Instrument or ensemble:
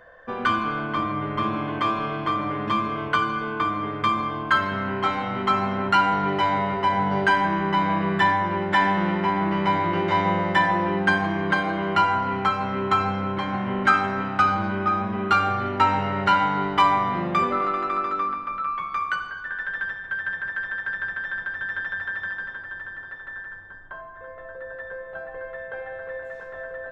solo piano